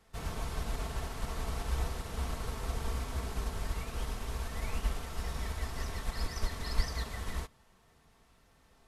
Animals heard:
Common Yellowthroat, Northern Cardinal